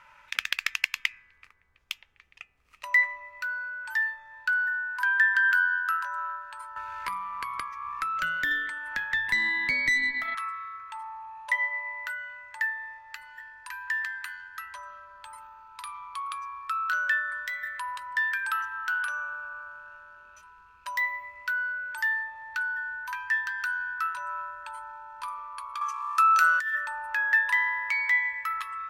Stereo recording of a mechanical music box from a "KIDS II" infants toy. Recorded in my closet using a Rode NT4 X-Y stereo mic through a Korg D32XD recording desk.
kids-ii, music-box